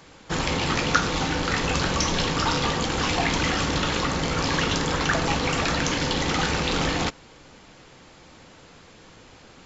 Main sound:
pump